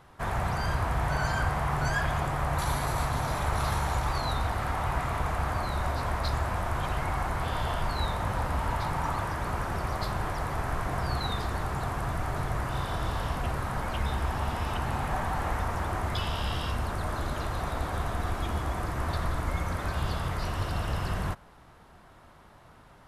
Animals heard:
American Goldfinch, Red-winged Blackbird, Wood Duck